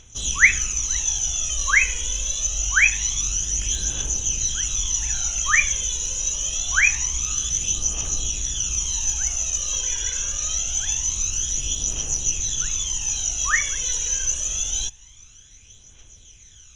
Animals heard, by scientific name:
Leptodactylus fuscus